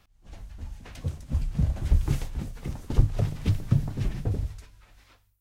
Running down carpeted stairs
Recorded on a Rhode NT2-A, placed at middle of stairs. Running down
carpet, house, run, stairs